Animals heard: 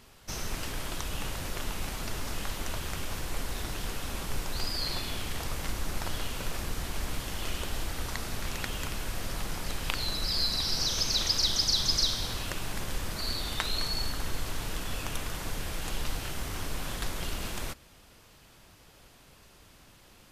Black-throated Blue Warbler, Eastern Wood pewee, Ovenbird, Red-eyed Vireo